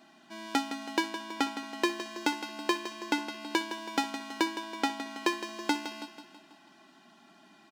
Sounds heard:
ringtone, telephone, alarm